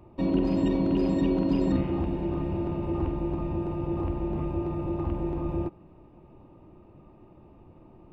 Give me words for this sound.
A collection of repeated sounds that could be generated by machines or electrical equipment. These sounds reflect futuristic or science fiction machines.
Sci-Fi, Electronic, Space-Machine, Machine